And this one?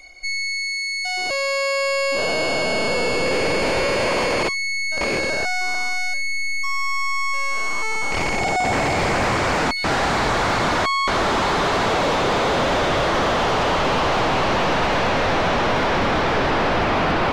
mixture of chaos parts and A and harmonics of A resonance, becoming more muffled.
made from 2 sine oscillator frequency modulating each other and some variable controls.
programmed in ChucK programming language.